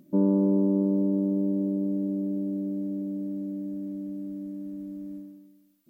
Clean D Chord
A guitar chord, probably a D.
Recorded for the purpose of testing out guitar DSP effects.
Recording details:
Gibson Les Paul Junior, P90 pickup, Mahogany neck, Ernie Ball Beefy Slinky 11-54, Dunlop 88mm.
Recorded through the instrument input of a Focusrite Saffire Pro 24.
Edited in Ableton Live, no processing other than gain and fade.